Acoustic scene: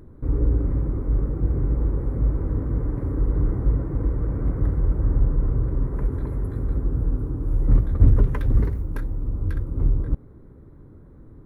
car